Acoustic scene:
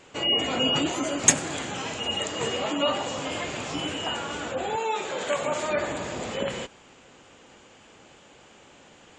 subway station